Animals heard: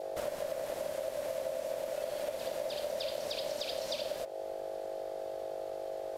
Ovenbird